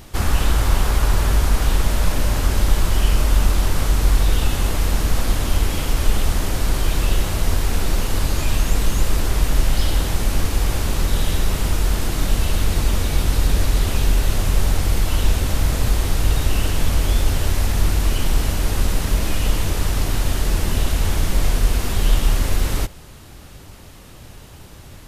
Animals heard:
Blue-headed Vireo, Cape May Warbler